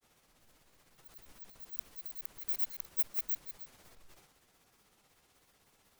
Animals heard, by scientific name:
Odontura stenoxypha